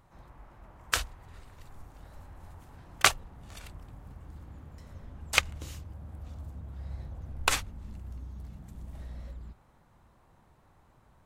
Continuous digging, First couple of seconds are messy, after that should be a clean recording. Birds. Wind. Outdoor digging. Possibly some breathing.
Digging, earth, field-recording, grave, nature